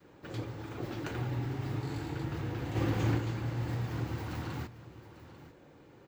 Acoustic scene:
bus